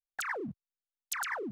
Laser gun
Single and double shots